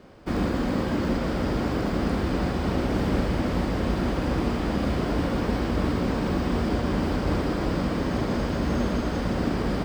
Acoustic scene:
residential area